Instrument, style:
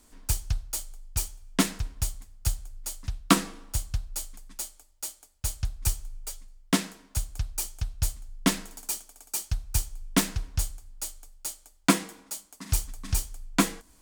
drum kit, hiphop